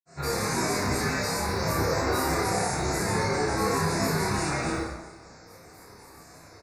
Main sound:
slide rail